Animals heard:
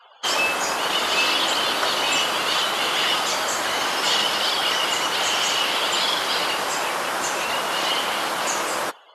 Crimson-fronted Parakeet, Melodious Blackbird